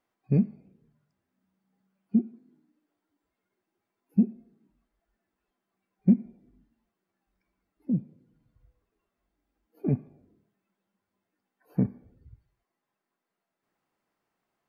A few "hm" sounds.